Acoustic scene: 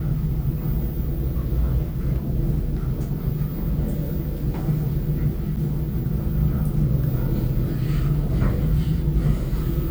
elevator